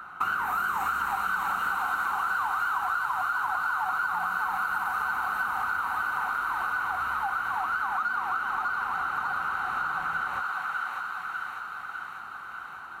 Sirens & Traffic on Upperton Road, Leicester 14.11.11
This is a binaural recording made using the Roland CS-10EM binaural mics. To get the full effect you should be listening to this recording through headphones.
I live on Upperton Road and sirens are one of main sonic features of the area as it is one of the main roads leading to Leicester Royal Infirmary.